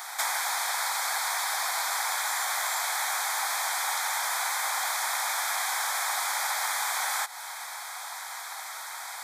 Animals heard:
Dark-eyed Junco, Golden-crowned Kinglet